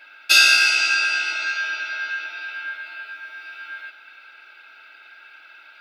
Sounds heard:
crash cymbal, cymbal, percussion, musical instrument, music